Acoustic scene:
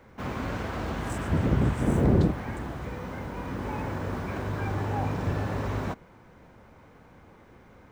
street